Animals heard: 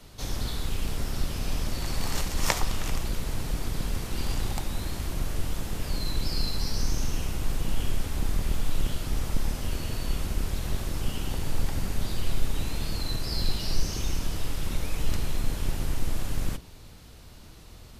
Black-throated Blue Warbler, Black-throated Green Warbler, Eastern Wood pewee, Ovenbird